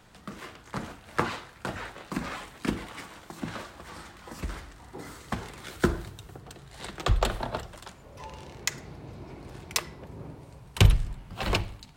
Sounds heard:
footsteps, window open close